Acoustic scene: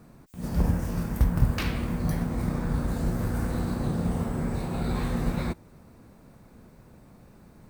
elevator